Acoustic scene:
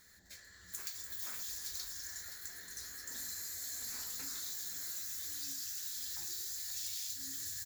restroom